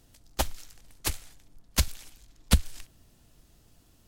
Stomping through the forest. Breaking snapping twigs. rustling leaves
foot, walk, tromp, forest, stomps, steps